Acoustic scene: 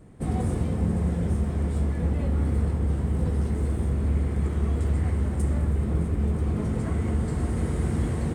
bus